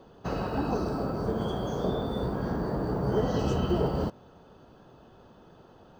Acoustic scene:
subway station